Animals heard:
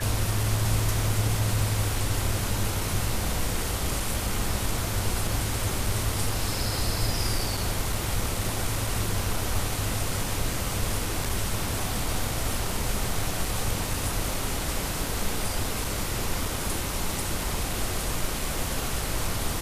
Orange-crowned Warbler